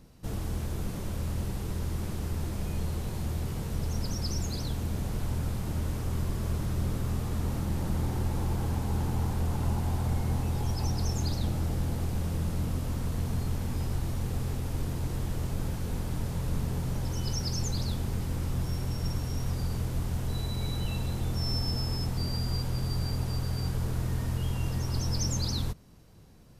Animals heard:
Black-throated Green Warbler, Hermit Thrush, Magnolia Warbler, White-throated Sparrow